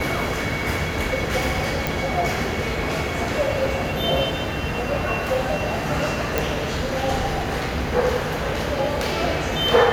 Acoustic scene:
subway station